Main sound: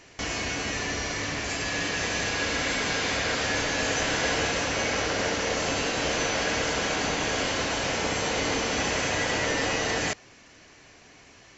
fan